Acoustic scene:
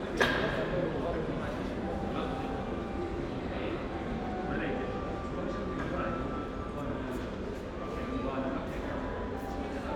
crowded indoor